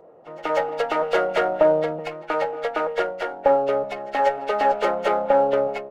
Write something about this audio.
130BPM
Ebm
16 beats
Synth, Sculpture, Logic